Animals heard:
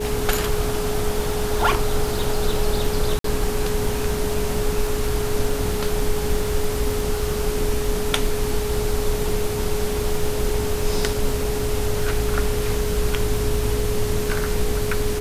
Ovenbird